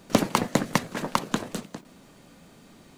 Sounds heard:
run